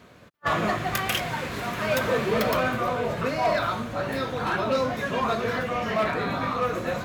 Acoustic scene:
crowded indoor